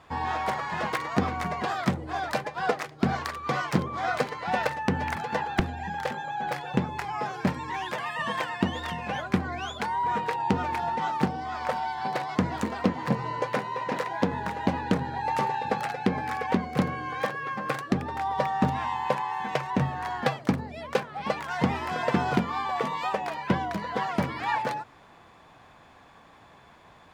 LEBANESE WEDDING Zaffeh - Haysa
Typical celebration of a Lebanese wedding